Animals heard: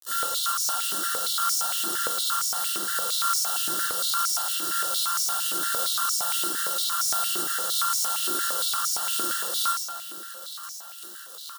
Black-throated Green Warbler